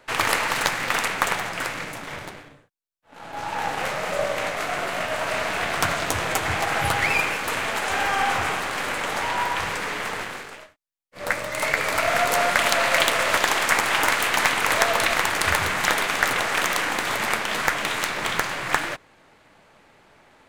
Applause recorded during Amaze festival 2015.